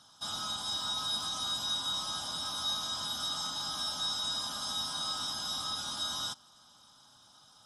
A high, intense ringing drone.